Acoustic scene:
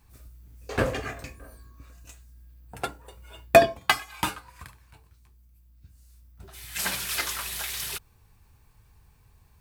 kitchen